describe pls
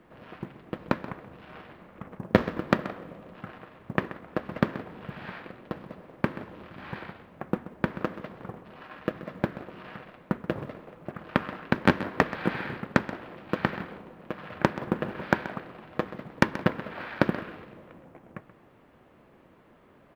New year fireworks
background, firework, new, year